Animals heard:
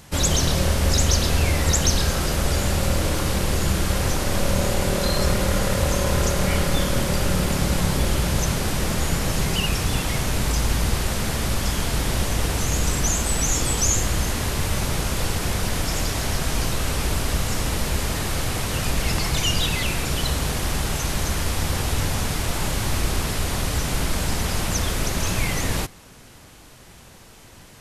Cabanis's Wren, Rufous-capped Warbler, Yellow-crowned Euphonia